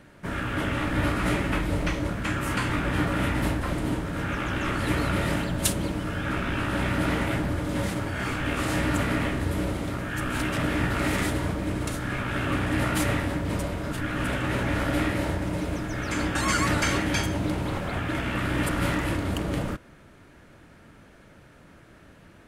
concrete mixer 080513
08.05.2013: about 12.00. Ostrow Tusski, Posadzego street in Poznan (POland). Sound of concrete mixer.
zoom h4n, internal mic
poznan, noise, concrete-mixer, workers, rythm, poland